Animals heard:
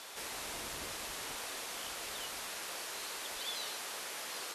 Eurasian Skylark, Hawaii Amakihi